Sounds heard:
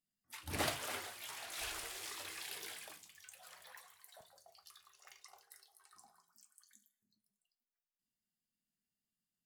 bathtub (filling or washing), splash and splatter, liquid, domestic sounds and home sounds